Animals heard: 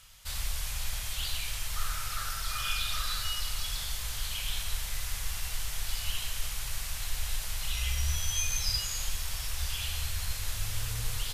American Crow, Black-throated Green Warbler, Hermit Thrush, Ovenbird, Red-eyed Vireo